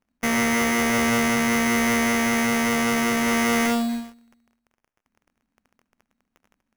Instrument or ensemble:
cello